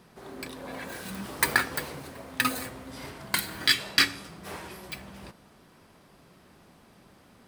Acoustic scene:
restaurant